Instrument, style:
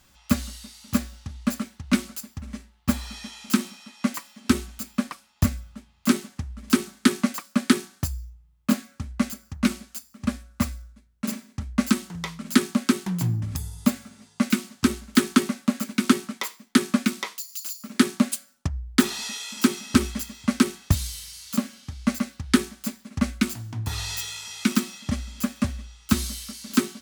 drum kit, neworleans